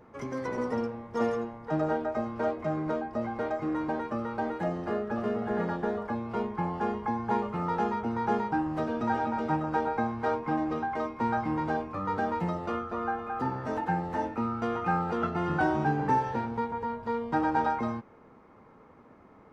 Old Fasioned Auto Piano
An old automatic piano like those found in saloons or entertainment facilities circa 1940s. Part of a collection at Musee Mechanique in San Francisco, operates on quarters and plays sounds through old paper reels with cutouts.